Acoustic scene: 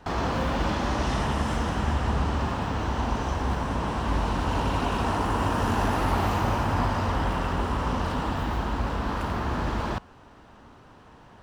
street